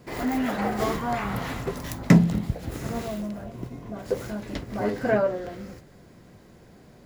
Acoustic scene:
elevator